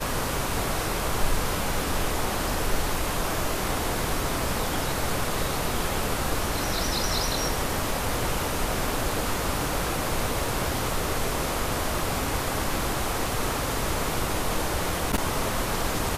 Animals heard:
MacGillivray's Warbler